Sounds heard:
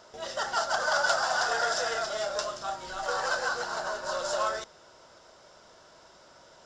laughter, human voice